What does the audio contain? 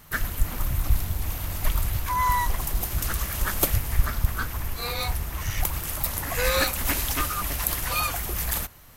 Several types of ducks swimming in a lake at the park of Athalassa in Nicosia, Cyprus.
The recording took place on November of 2018.